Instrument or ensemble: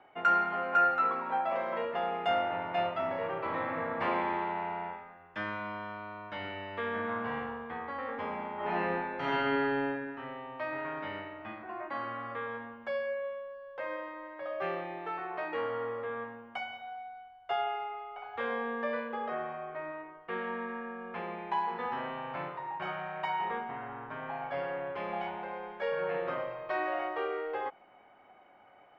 solo piano